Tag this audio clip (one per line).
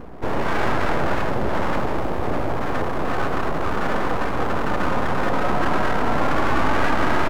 interior
weather
wind
field-recording
whistle